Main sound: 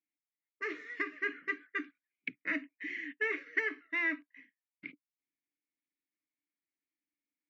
laughter